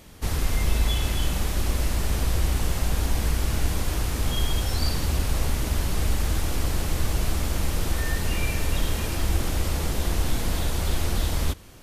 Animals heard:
Hermit Thrush, Ovenbird